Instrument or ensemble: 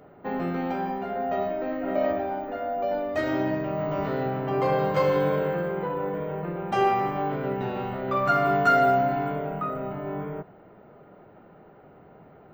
solo piano